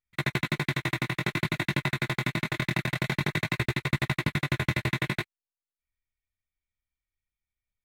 16 ca dnb layers
These are 175 bpm synth layers maybe background music they will fit nice in a drum and bass track or as leads etc